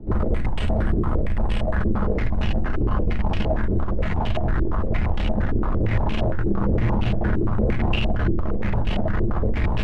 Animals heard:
Black-and-white Warbler, Blue Jay, Ovenbird